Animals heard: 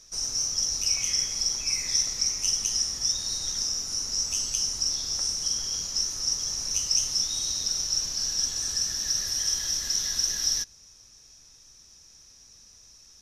Buff-throated Woodcreeper, Piratic Flycatcher, unidentified bird